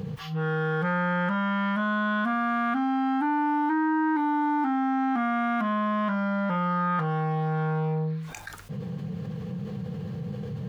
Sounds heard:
wind instrument and woodwind instrument, musical instrument, music